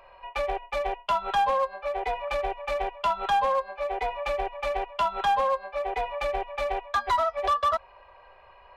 Hype Crowd
Something 2 Get The cROWD HypEd.